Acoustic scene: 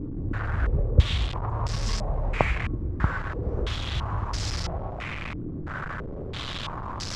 car